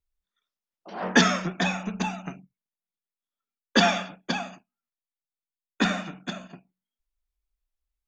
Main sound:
cough